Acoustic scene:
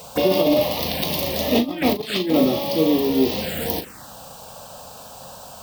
restaurant